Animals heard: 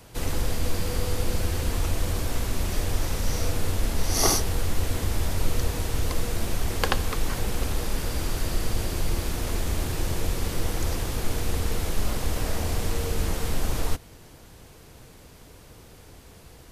Dark-eyed Junco